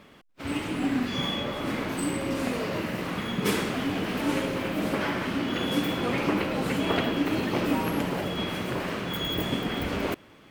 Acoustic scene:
subway station